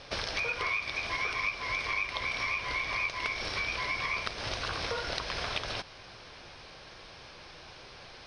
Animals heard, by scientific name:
Boana albomarginata, Boana faber